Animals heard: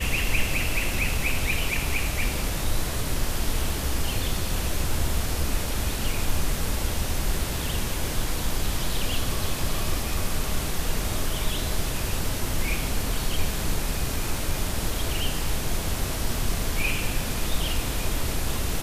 Great Crested Flycatcher, Red-eyed Vireo